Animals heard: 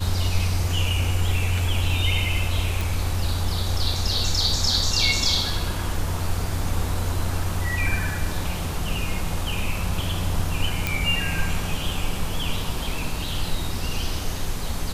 American Robin, Black-throated Blue Warbler, Blackburnian Warbler, Eastern Wood pewee, Ovenbird, Scarlet Tanager, Wood Thrush